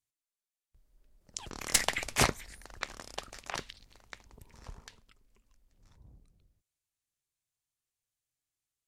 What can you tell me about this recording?
A short sound of a bone ripped apart.
accident, bone, break, breaker, crack, crunsh, flesh, fracture, gore, nasty, rip, wet